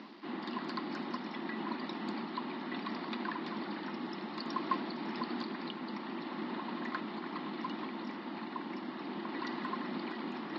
Water-Fan
Field recording of cat water fountain and a fan.
water, fan, field-recording, dripping